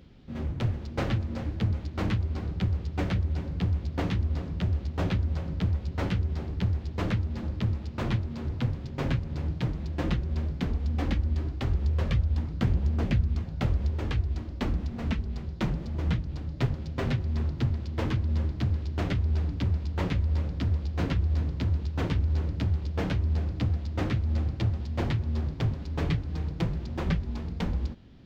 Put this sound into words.
Drum and Bass Techno .
Synths:Ableton live,Silenth1.
Closed, Loop, EDM, Electric-Dance-Music, Hi-Hats, Ride, Drum, Kick, originaltrack, Open, Clap, Bass, Snare, Stab, Techno, Synthesizer, House, Drums